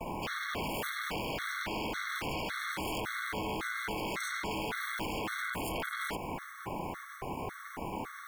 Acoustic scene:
residential area